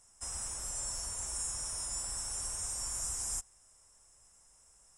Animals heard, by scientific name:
Neotibicen canicularis